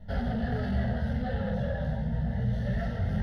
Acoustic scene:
crowded indoor